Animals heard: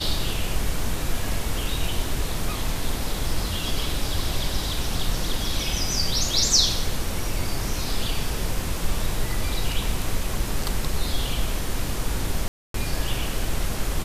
Chestnut-sided Warbler, Ovenbird, Red-eyed Vireo